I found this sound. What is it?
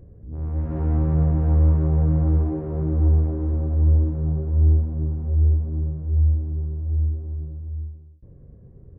SteamPipe 7 DarkPad C3
This sample is part of the "SteamPipe Multisample 7 DarkPad" sample
pack. It is a multisample to import into your favourite samples. A
beautiful dark ambient pad sound, suitable for ambient music. In the
sample pack there are 16 samples evenly spread across 5 octaves (C1
till C6). The note in the sample name (C, E or G#) does not indicate
the pitch of the sound but the key on my keyboard. he sound was created
with the SteamPipe V3 ensemble from the user library of Reaktor. After that normalising and fades were applied within Cubase SX & Wavelab.
ambient, pad, multisample, reaktor